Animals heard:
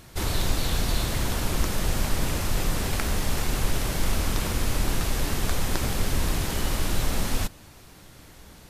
Hermit Thrush, Ovenbird